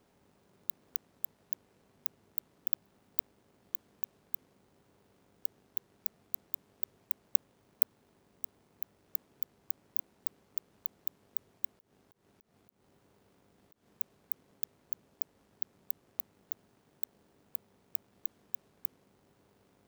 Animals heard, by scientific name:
Cyrtaspis scutata